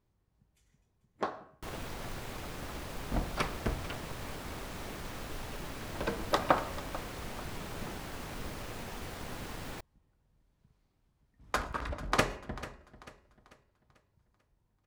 Wood Door Open and Close
wooden door opened and closed several times